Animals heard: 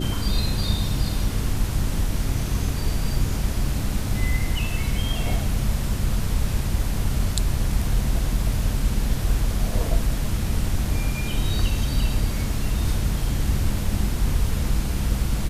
Black-throated Green Warbler, Hermit Thrush